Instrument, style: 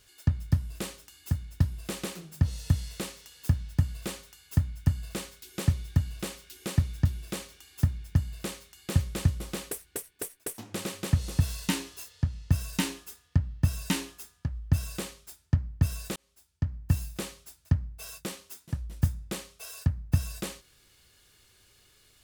drum kit, jazz